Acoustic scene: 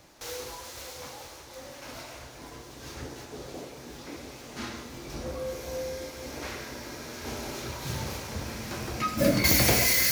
restroom